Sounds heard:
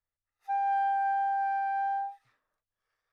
wind instrument and woodwind instrument, musical instrument, music